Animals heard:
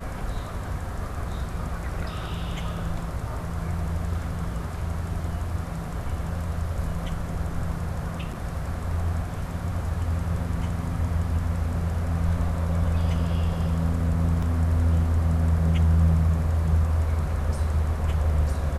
Common Grackle, Red-winged Blackbird